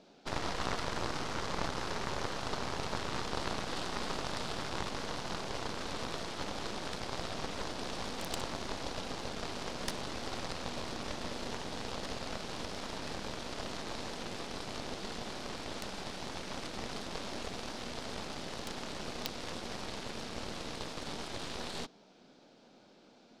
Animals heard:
Ovenbird